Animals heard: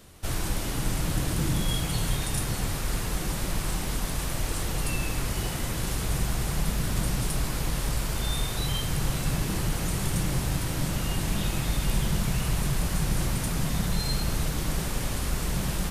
Hermit Thrush